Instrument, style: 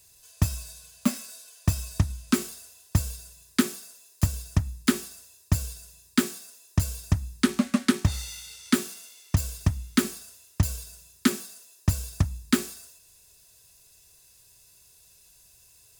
drum kit, rock